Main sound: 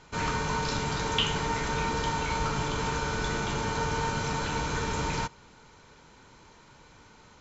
pump